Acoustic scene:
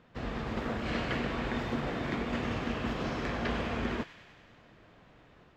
subway station